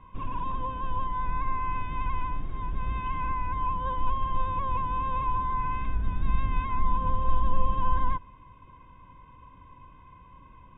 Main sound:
mosquito